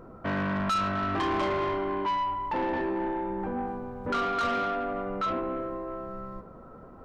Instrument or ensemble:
solo piano